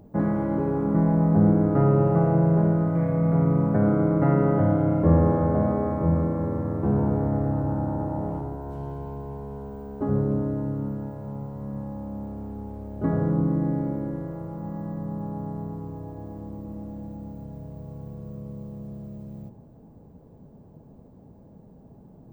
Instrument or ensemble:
solo piano